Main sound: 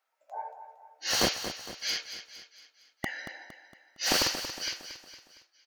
sniff